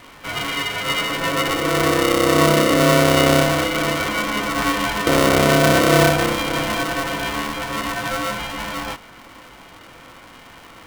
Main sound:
singing